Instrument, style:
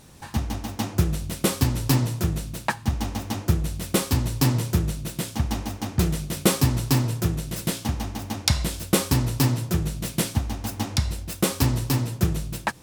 drum kit, latin